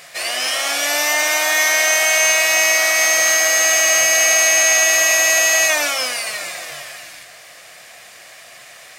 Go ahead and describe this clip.
vibrating sander and saw tool
A vibrating saw or sanding tool
shake, sander, vibrating, rub